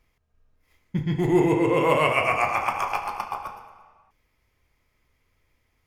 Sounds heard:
laughter, human voice